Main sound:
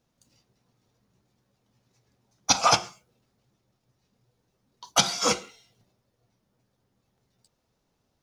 cough